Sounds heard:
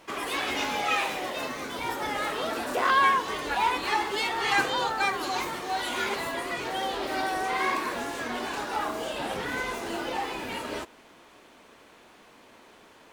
human group actions, shout, human voice